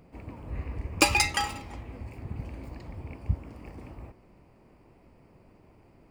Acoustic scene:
residential area